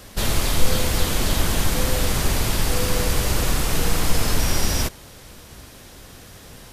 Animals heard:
Black-throated Green Warbler, Mourning Dove, Ovenbird